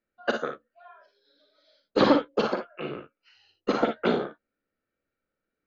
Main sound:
cough